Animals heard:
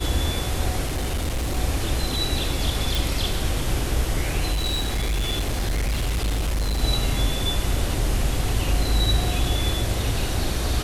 Black-capped Chickadee, Ovenbird